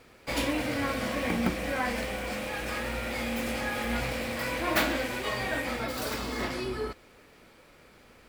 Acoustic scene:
cafe